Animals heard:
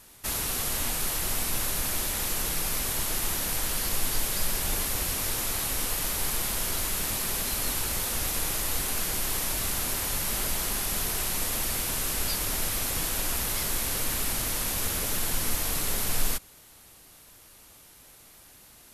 Hawaii Amakihi